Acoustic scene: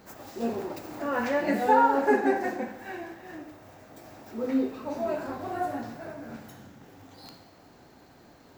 elevator